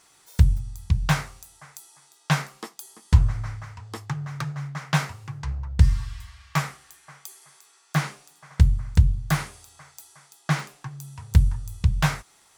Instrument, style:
drum kit, rock